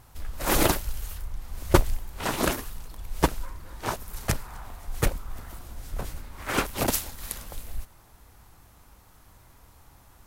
kicking and dragging my feet on a ground bank. distant cars and birds. recorded with a minidisc, stereo electret mic and portable preamp.
competition, drag, earth, kick